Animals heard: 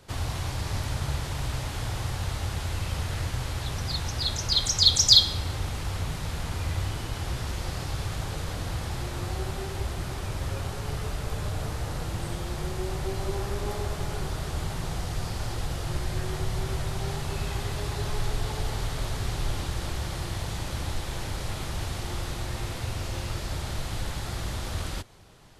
Ovenbird